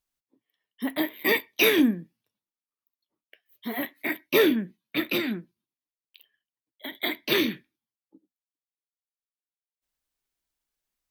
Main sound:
throat clearing